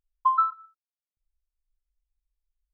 Beep 03 Positive
A user interface beep that denotes a successful action.
beep, user-interface, tone